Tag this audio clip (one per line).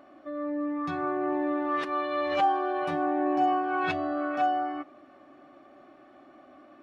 8-bit
awesome
chords
digital
drum
drums
game
hit
loop
loops
melody
music
sample
samples
sounds
synth
synthesizer
video